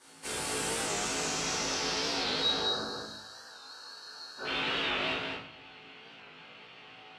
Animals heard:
Winter Wren